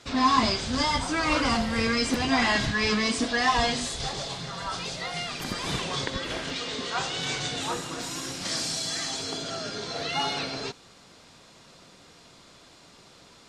wildwood moreyraceawinner
Girl trying to work the crowd on Morey's Pier in Wildwood, NJ recorded with DS-40 and edited in Wavosaur.
ambiance, amusement, field-recording, moreys-pier, nj, park, rides, wildwood